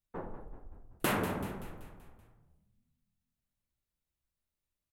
record in garage